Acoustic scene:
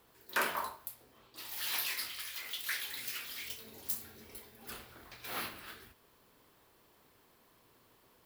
restroom